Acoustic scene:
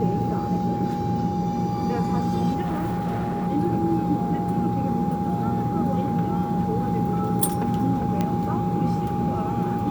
subway